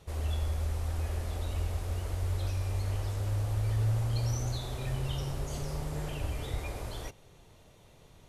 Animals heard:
Gray Catbird